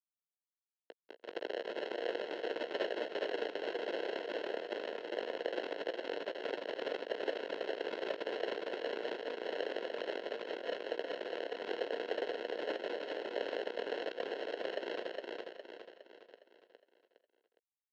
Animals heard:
Red-eyed Vireo